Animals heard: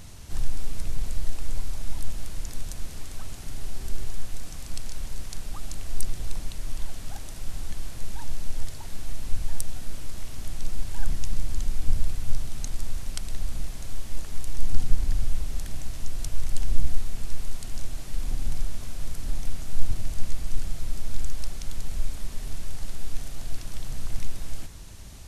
Hawaiian Petrel